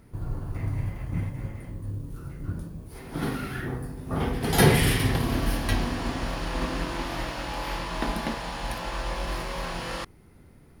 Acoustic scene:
elevator